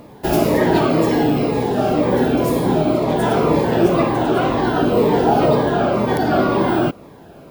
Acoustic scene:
cafe